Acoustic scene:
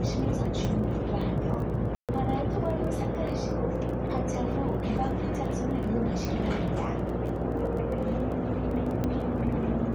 bus